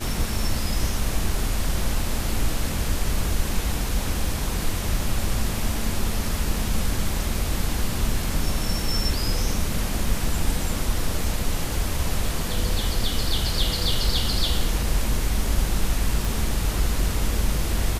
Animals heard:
Black-throated Green Warbler, Blackburnian Warbler, Ovenbird